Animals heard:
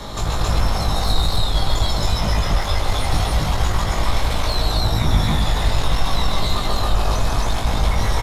Canada Goose, unidentified bird